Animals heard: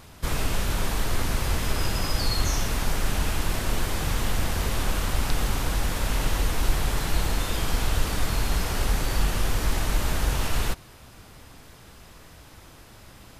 Black-throated Green Warbler, Winter Wren